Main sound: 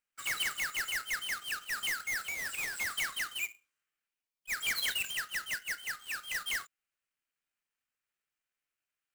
bird chirp